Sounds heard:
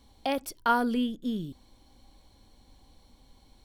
female speech and woman speaking, speech, human voice